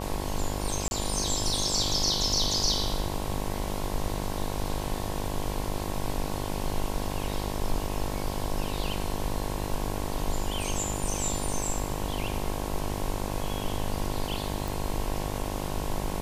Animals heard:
Blackburnian Warbler, Eastern Wood pewee, Ovenbird, Red-eyed Vireo